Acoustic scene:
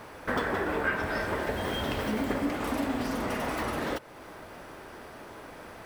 subway station